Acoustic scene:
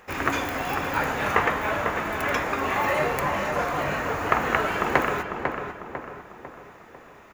restaurant